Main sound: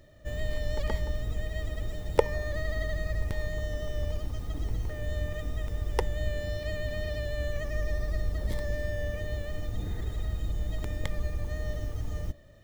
mosquito